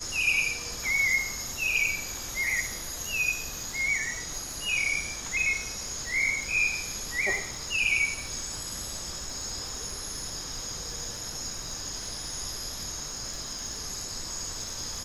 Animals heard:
Amazonian Motmot, Gray-fronted Dove, Hauxwell's Thrush